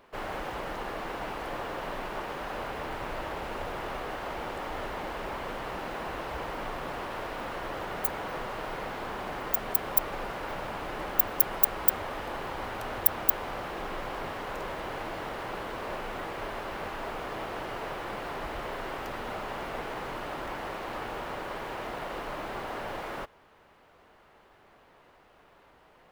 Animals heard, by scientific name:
Barbitistes serricauda